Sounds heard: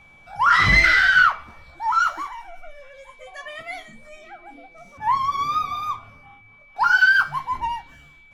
screaming, human voice